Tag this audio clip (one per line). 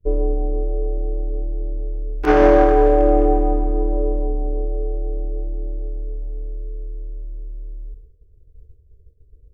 four-bell-strikes
four-oclock
large-bell
tollbell
4-bell-strikes
big-ben